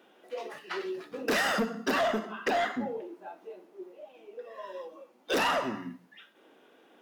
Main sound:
cough